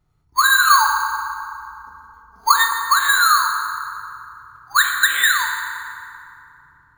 Wolf Whistle
A simple wolf-whistle